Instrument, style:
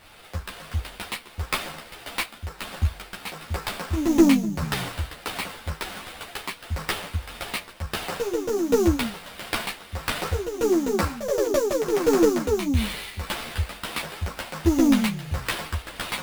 drum kit, latin